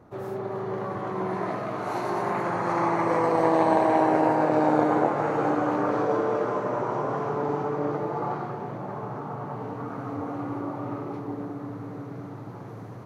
An airplain Flighting over the boat.